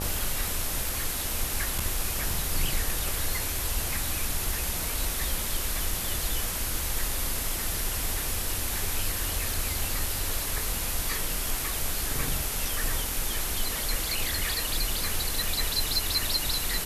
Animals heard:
Hawaii Amakihi